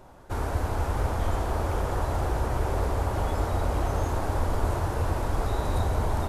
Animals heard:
Common Grackle